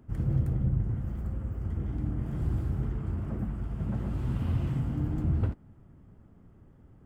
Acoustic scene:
bus